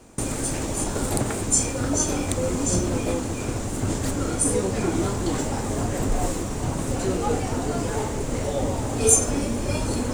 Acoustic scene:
crowded indoor